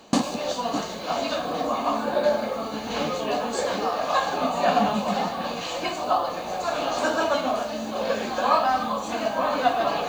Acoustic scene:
crowded indoor